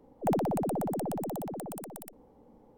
Kicking-effect
glitch-effect, glitch, rhythmic-effect, 8-bit, kicks